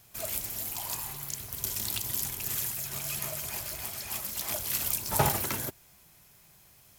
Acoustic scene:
kitchen